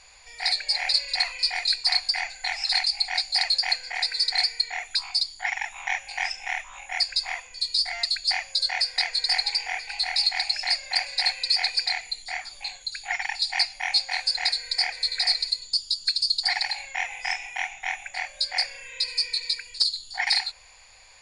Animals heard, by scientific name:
Boana raniceps, Dendropsophus nanus, Leptodactylus podicipinus, Physalaemus albonotatus, Scinax fuscovarius